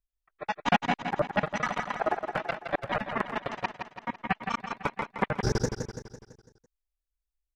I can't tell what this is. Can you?
The files are small, so download time is quick.
Experimentation with programs that i "Rediscovered". I didn't think these "New" programs were worthy of using, but to my surprise, they are actually extremely interesting to work with!
These are really some bizarre effects that were produced with the new programs.
Linux iz c00l!
///////////// Enjoy!
Nonsense, Crazy, Sci-fi, Alien, Unusual, Alien-Species, Vocal, Outer-Space, Paranormal, Weird, Strange